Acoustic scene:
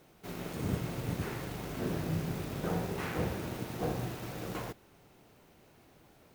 elevator